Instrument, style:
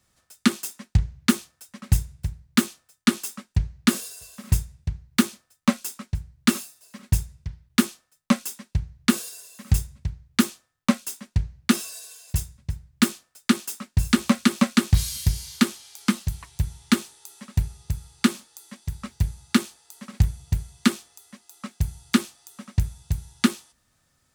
drum kit, funk